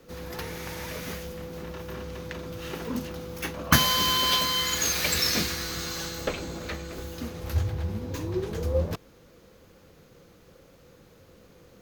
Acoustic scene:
bus